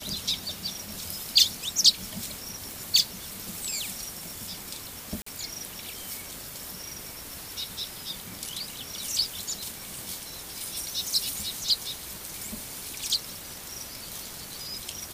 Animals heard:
Chestnut Weaver